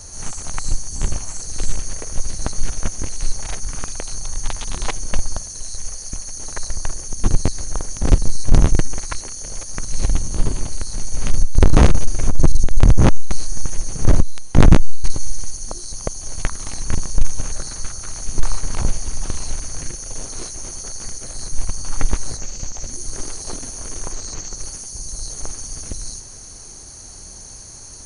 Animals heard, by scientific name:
Leptodactylus latrans